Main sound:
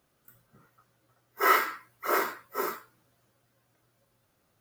sniff